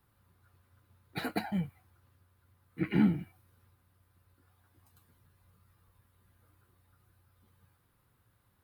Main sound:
throat clearing